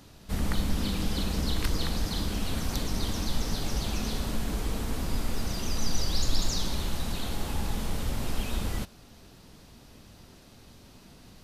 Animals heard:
Chestnut-sided Warbler, Ovenbird